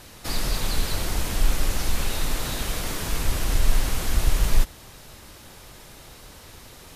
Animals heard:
Mountain Chickadee, Yellow-rumped Warbler